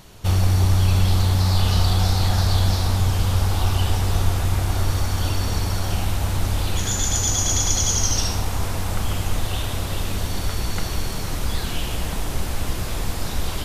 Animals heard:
Dark-eyed Junco, Downy Woodpecker, Ovenbird, Red-eyed Vireo